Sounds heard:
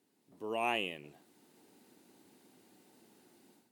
speech, human voice